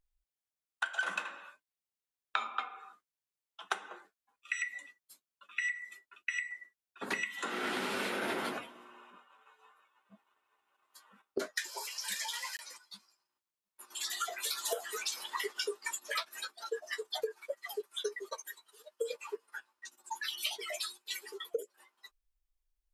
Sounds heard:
microwave, running water